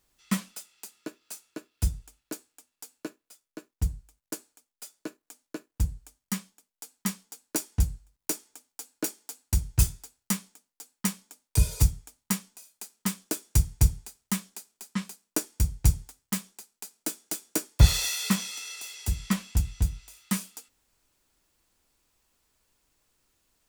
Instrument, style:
drum kit, rock